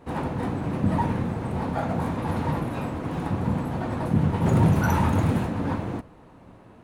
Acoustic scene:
bus